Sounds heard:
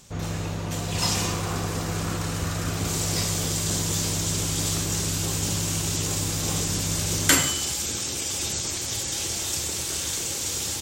microwave, running water